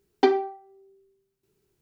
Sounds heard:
bowed string instrument, musical instrument, music